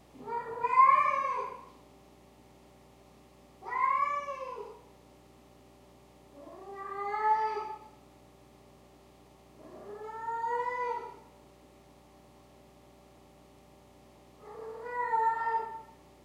My flatmate's cat in heat, first time in her life, obviously crazy in love and emotionally confused... She is running up and down the staircase from door to door, but with no luck.
disclaimer: no cat was hurt in the recording of this sound ;)
Recorded with Sony PCM D50 with built in mikes
cat, miau, scream, meow, whine, cry, heat